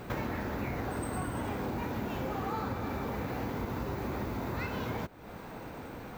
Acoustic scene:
park